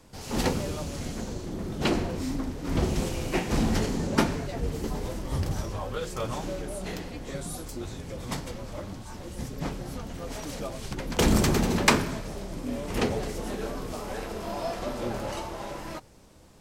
inside of the Paris metro.
doors, metro, people, subway, talking, urban